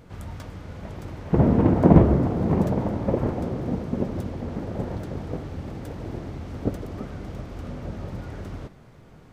Rain and thunder in Beijing
Heavy rain and thunder, dripping sounds on AC-unit. Someone playing a flute in one of the other buildings in the distance.
Beijing, rain